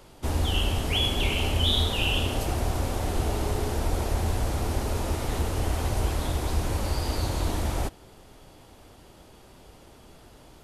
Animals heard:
Scarlet Tanager